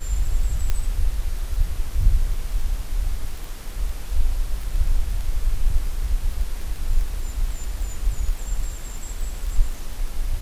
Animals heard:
Golden-crowned Kinglet